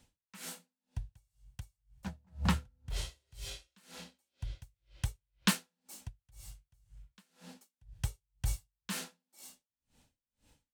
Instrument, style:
drum kit, rock